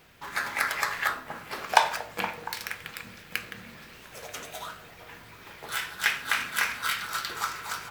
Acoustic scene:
restroom